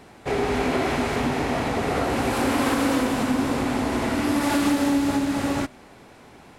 trein aankomst 2021
field-recording on a railway platform in 2021 in Belgium. A train is arriving, it glides on the tracks, brakes and comes to a standstill.
railroad, rail-road, rail, platform, stopping, arriving, field-recording, railway, iron, ride, vibrations, track, train-station, rail-way, glide, train, trains, electric-train, slide, train-track, station, brakes, stop, wheels, passenger-train, riding